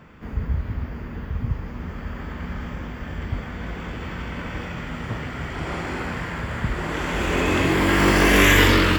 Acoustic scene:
street